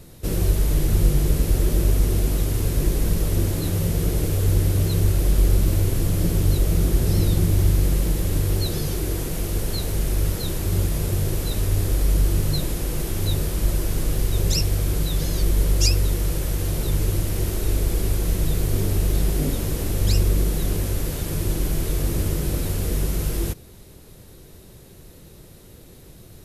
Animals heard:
Hawaii Amakihi